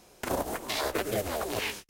This sound was created by processing my own footsteps with a combination of stuttered feedback delay, filter modulation (notched bandpass + lowpass LFO), and distortion (noise carrier + bit crushing).
machinery, noise, sci-fi, motor, industrial, drone, machine, mechanical, engine, robotic, factory